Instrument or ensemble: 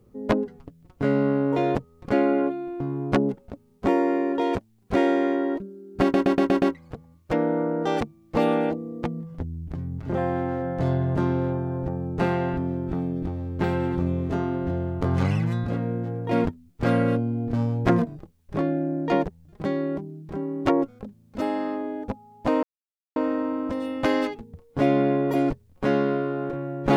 acoustic guitar